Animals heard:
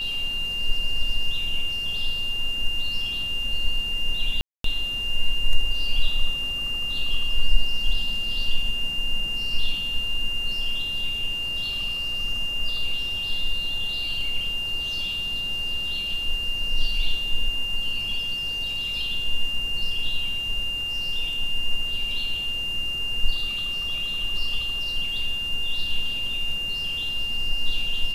Black-throated Blue Warbler, Chimney Swift, Pileated Woodpecker, Red-breasted Nuthatch, Red-eyed Vireo, Yellow-rumped Warbler